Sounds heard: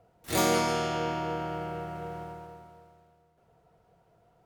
acoustic guitar, strum, guitar, plucked string instrument, musical instrument, music